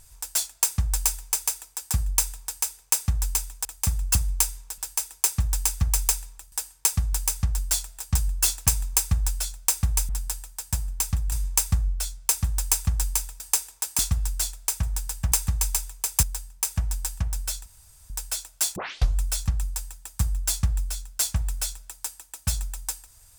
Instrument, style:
drum kit, afrocuban